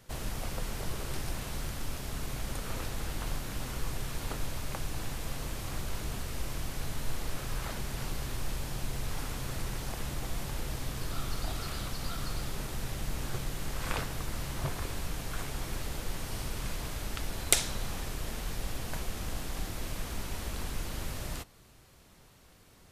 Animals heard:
American Crow, Ovenbird